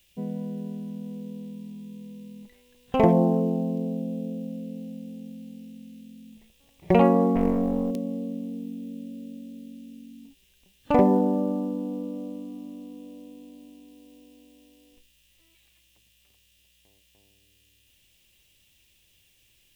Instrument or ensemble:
electric guitar